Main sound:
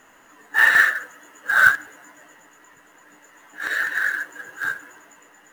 sigh